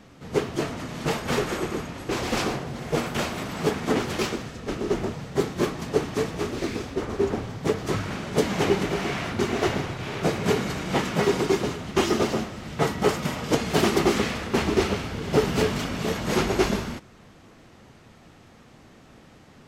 13.10.2010: freight train field recording send to me by one of my Sound City project fans. recording made on Romana Dmowskiego street in Poznan.